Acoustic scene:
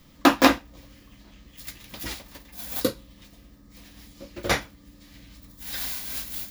kitchen